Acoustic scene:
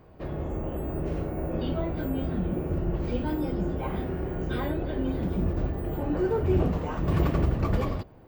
bus